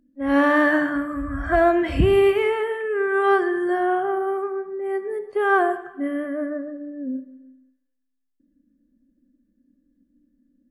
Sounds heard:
female singing, human voice, singing